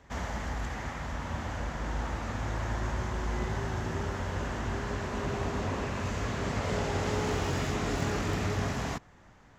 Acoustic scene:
street